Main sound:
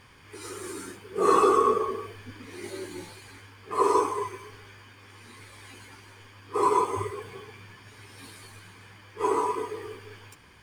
sigh